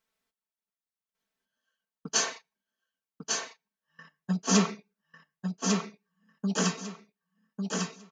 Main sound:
sneeze